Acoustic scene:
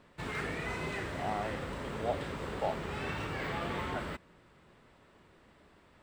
residential area